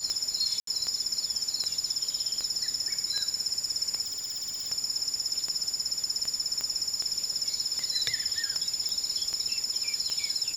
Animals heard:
Red-chested Cuckoo, White Helmetshrike